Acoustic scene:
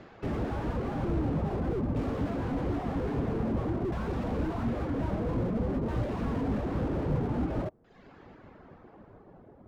restaurant